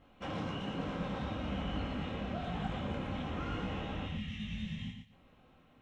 India, Streets of Bangalore City. You hear the usual Indian traffic with buses, cars, tuktuks, pedestrians, some voices, and sometimes wind noise.